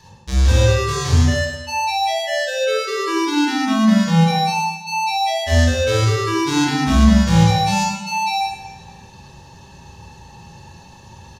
This sound is part of a series of Level sounds, sound effects, and more, all 8 bit and 80s theme